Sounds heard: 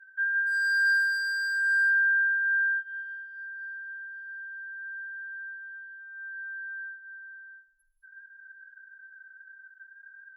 wind instrument and woodwind instrument, musical instrument, music